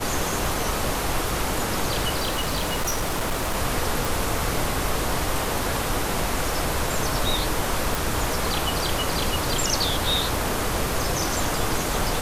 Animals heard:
Mountain Chickadee, Wilson's Warbler